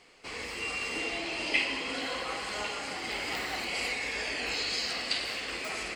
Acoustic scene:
subway station